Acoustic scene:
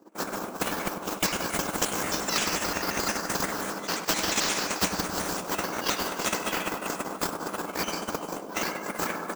residential area